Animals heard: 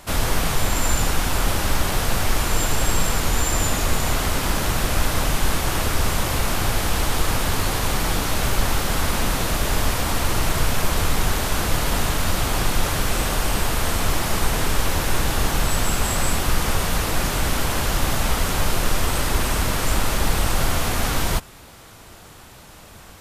Cedar Waxwing, Golden-crowned Kinglet